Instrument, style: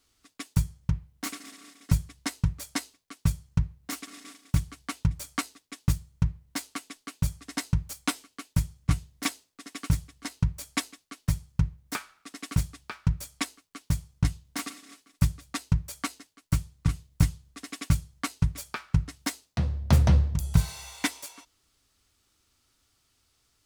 drum kit, rock